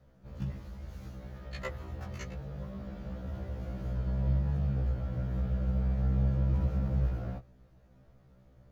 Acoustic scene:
car